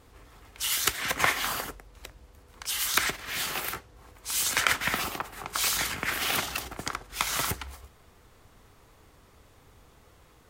using sound
1. slice the paper
cell-phone, cell, made, recorded, phone